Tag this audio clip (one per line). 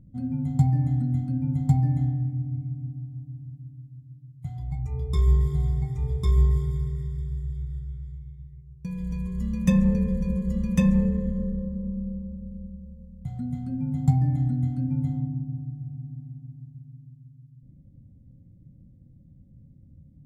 key
C
morphagene
mbira
Spliced